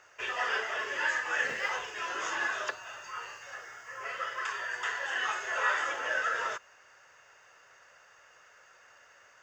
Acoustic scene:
crowded indoor